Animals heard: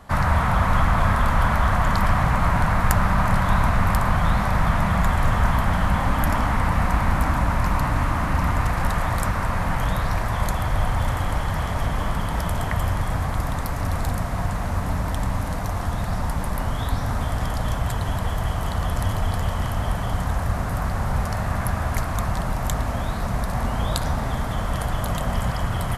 Northern Cardinal